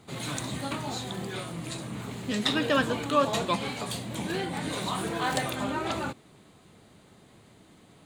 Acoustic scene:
crowded indoor